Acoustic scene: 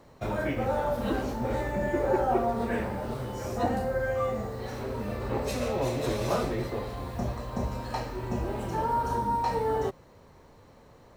cafe